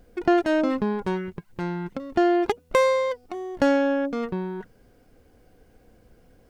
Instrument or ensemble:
acoustic guitar